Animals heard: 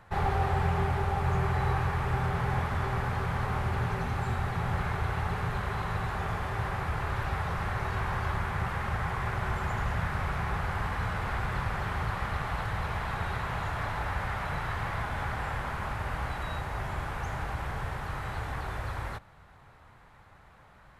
Black-capped Chickadee, Northern Cardinal